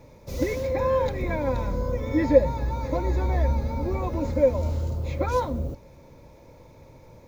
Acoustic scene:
car